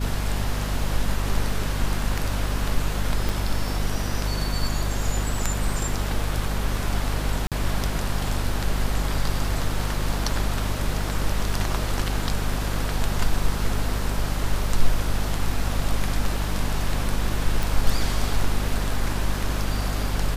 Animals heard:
Black-throated Green Warbler, Blackburnian Warbler